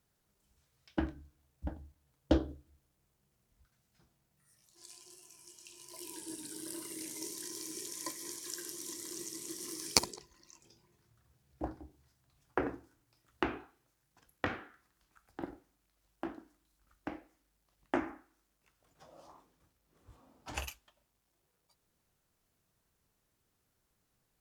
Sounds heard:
cutlery dishes, footsteps, running water, wardrobe drawer open close